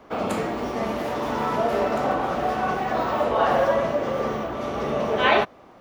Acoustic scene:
cafe